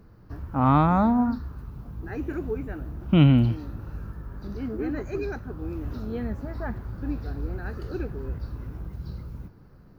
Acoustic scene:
park